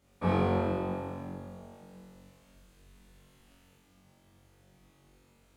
Clang (mod)
I combined and modified editor_adp's "Clang 2" and "Clang 4" into something more impactful.
clang, hit, impact, reverb, steel